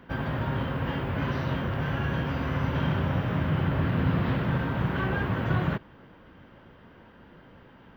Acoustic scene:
bus